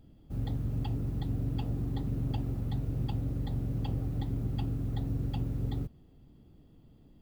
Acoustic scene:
car